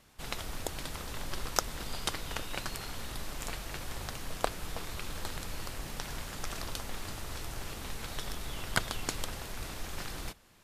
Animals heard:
Eastern Wood pewee, Veery